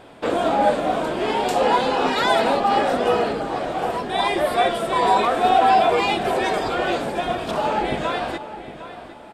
Floor trading6
Sounds from a stock exchange trading floor, phones ringing, light chatter and conversation,